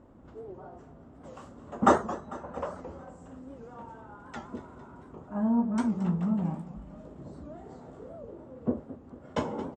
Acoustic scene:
kitchen